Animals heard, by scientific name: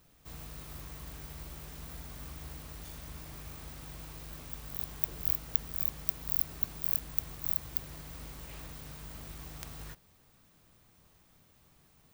Barbitistes ocskayi